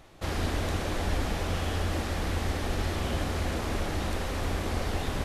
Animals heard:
Red-eyed Vireo